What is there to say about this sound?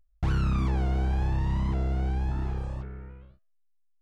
Acid Bass: 110 BPM C2 note, not your typical saw/square basslines. High sweeping filters in parallel with LFO routed to certin parts sampled in Ableton using massive, compression using PSP Compressor2 and PSP Warmer. Random presets, and very little other effects used, mostly so this sample can be re-sampled. 110 BPM so it can be pitched up which is usually better then having to pitch samples down.
110, 808, 909, acid, bass, bounce, bpm, club, dance, dub-step, effect, electro, electronic, glitch, glitch-hop, hardcore, house, noise, porn-core, processed, rave, resonance, sound, sub, synth, synthesizer, techno, trance